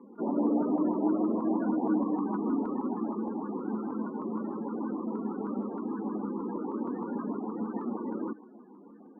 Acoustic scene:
residential area